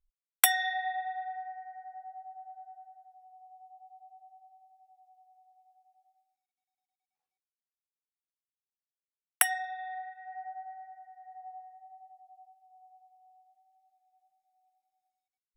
AKG C214 condenser mic, mackie ONYX preamp, AD Cirrus Logic converter, minimal amount of RX3 NR
The first two sound are two wine glasses, with a bit different tone, struck at one another. The other two sounds are a hit of a glass of whiskey on a wine glass.
champagne-glass, glass, glasses, vine-glass